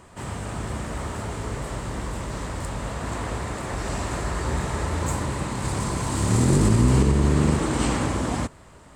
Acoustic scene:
street